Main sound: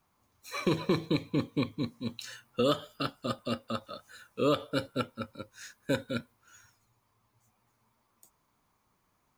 laughter